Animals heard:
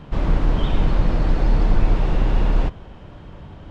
Red-eyed Vireo, Red-winged Blackbird